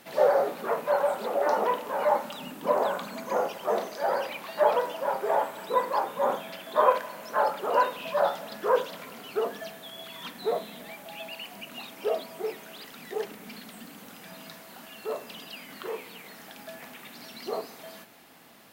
Countryside ambiance, with dogs barking, birds singing and sheepbells. Sennheiser MKH60 + MKH30 into Shure FP24 preamplifier, PCM M10 recorder. Decoded to Mid-side stereo with free Voxengo VST plugin
barking, ambiance, field-recording, dogs